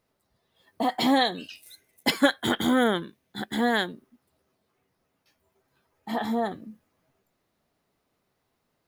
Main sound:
throat clearing